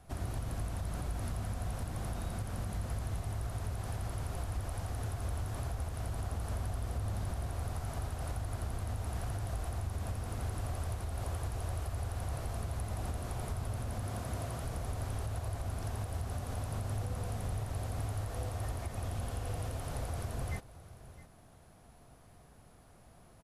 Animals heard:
Red-winged Blackbird